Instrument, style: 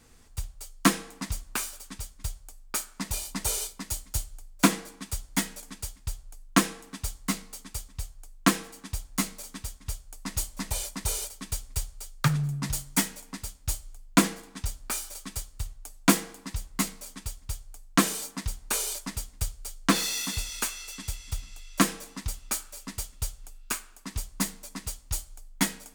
drum kit, middleeastern